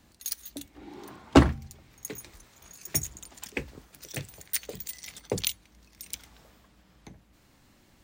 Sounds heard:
door open close, footsteps, keychain, wardrobe drawer open close